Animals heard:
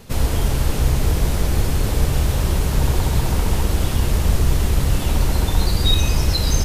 Downy Woodpecker, Winter Wren